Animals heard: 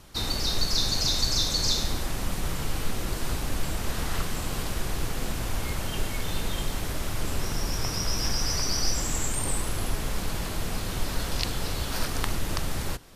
Blackburnian Warbler, Ovenbird, Swainson's Thrush